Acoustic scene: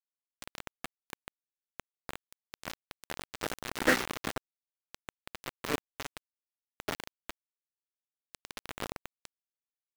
cafe